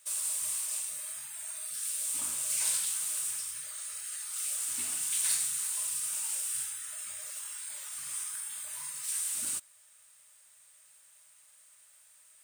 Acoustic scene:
restroom